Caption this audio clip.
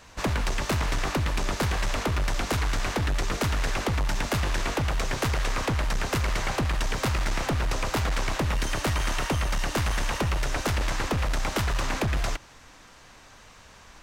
best trance by kris klavenes
did this on keyboard and did the rast on Ableton :)
kris-klavenes, trance, dance, loop, club-rave